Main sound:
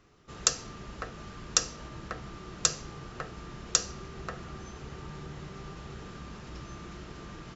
valve